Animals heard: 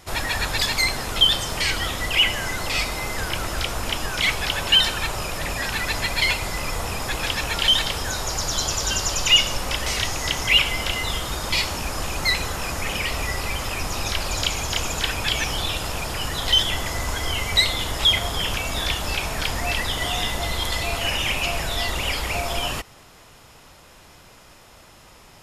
Fork-tailed Drongo, Variable Sunbird